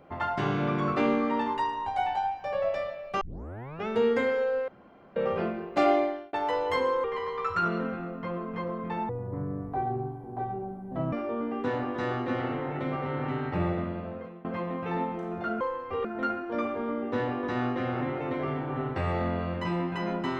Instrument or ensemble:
solo piano